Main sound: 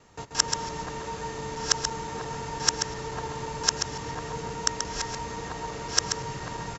valve